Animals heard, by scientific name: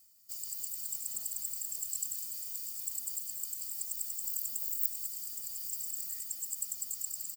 Decticus albifrons